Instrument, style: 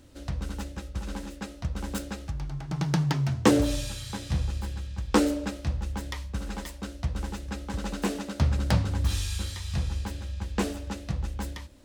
drum kit, latin